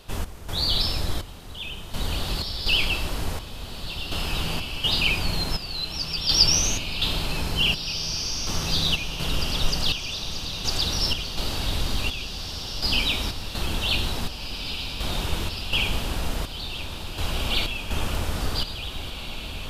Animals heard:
Black-throated Blue Warbler, Black-throated Green Warbler, Ovenbird, Red-eyed Vireo, Rose-breasted Grosbeak